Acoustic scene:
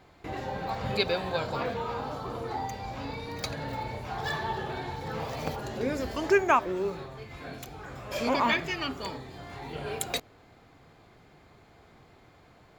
restaurant